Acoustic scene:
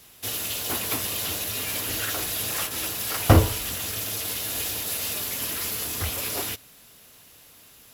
kitchen